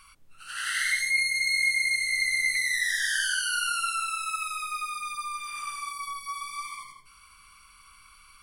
squeak-toy-scream ps01
A snippet from one of my squeak toy sounds, paulstretched in Audacity. Sounds like one of those screams heard in horror movies.
scary, scream, horror, creepy, paulstretch